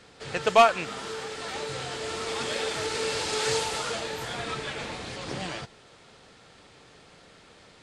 Tram car disappoints in regards to the message I wanted to capture but gives a nice pass by stereo perspective on the boardwalk in Wildwood, NJ recorded with DS-40 and edited in Wavosaur.